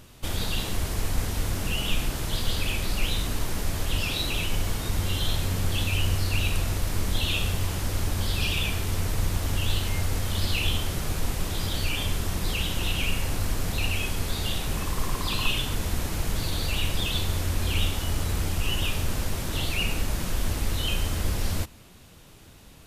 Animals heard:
Downy Woodpecker, Red-eyed Vireo